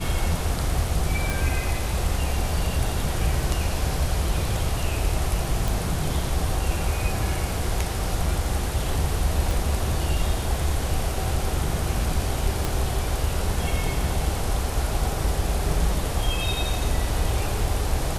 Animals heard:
Wood Thrush